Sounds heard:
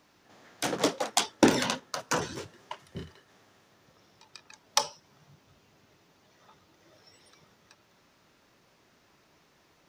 footsteps, light switch